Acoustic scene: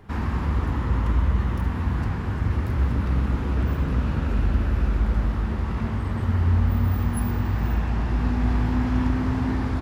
street